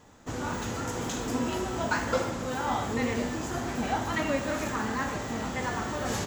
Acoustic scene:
crowded indoor